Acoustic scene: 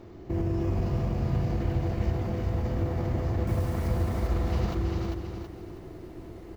bus